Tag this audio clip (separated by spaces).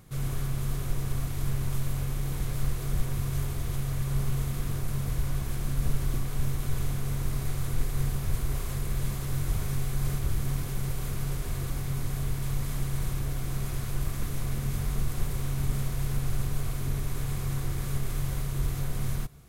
boat boating engine fishing lake motor ocean water waves